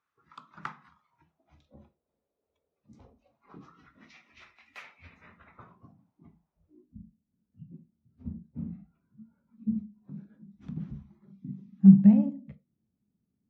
Running Downstairs In The Distance (With Extra!)
Originally used for my video: Curly Reads: Upstairs [Creepypasta]
Recorded with a Iphone SE and edited in Audacity
stairs-down, distant, stairway, wood-stairs, curly-one, indoors, stair-run, run, callum, wooden, stairs, foley, distant-running, footsteps, callumhaylermagenis, run-downstairs, callum-hayler-magenis, wooden-stairs, curlyone